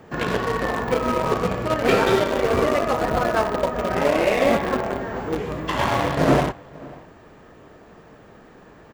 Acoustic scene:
cafe